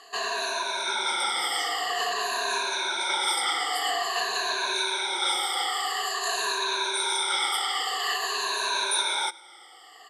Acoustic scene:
subway